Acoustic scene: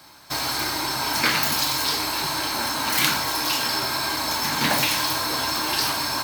restroom